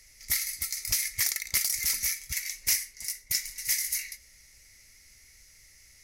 Sonicsnaps LBFR Serhat
france, labinquenais